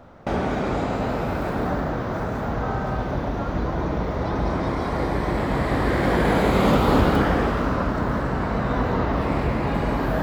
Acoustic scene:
street